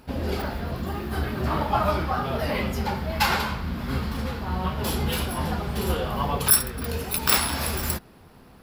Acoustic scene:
restaurant